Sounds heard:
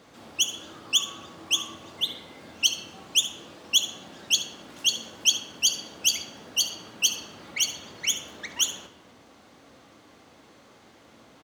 chirp and tweet, bird vocalization and bird call and bird song, bird, wild animals, animal